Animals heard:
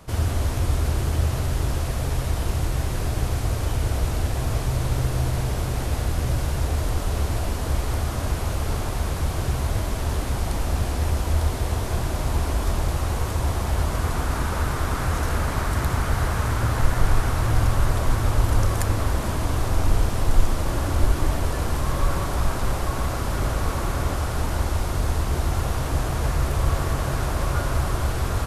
Canada Goose